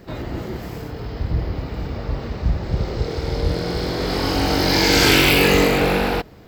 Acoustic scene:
street